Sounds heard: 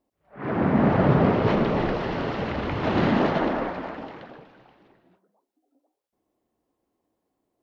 splash and splatter, liquid